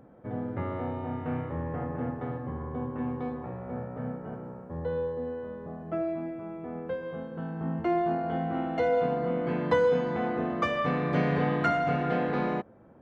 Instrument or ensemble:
solo piano